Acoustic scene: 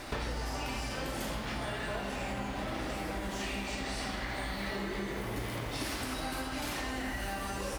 cafe